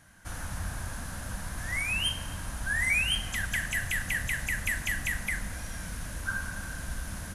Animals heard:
Northern Cardinal